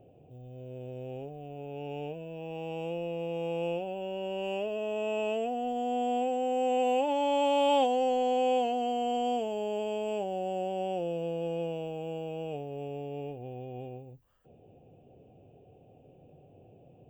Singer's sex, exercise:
male, scales